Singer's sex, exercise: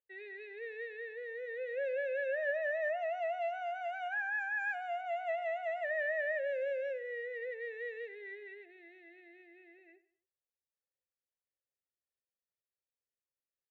female, scales